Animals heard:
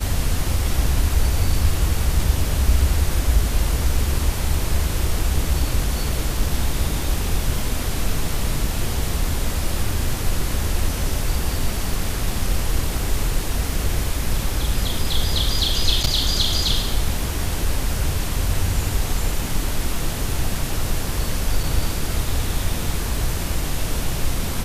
Black-throated Green Warbler, Ovenbird